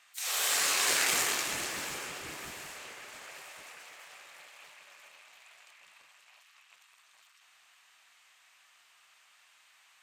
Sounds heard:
hiss